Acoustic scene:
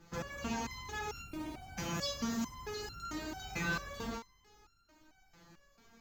park